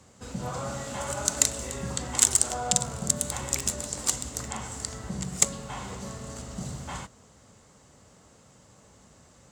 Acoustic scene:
restaurant